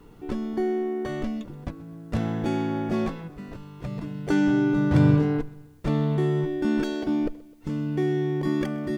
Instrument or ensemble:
acoustic guitar